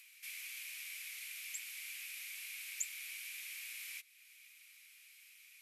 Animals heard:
Warbling White-eye